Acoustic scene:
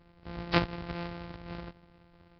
crowded indoor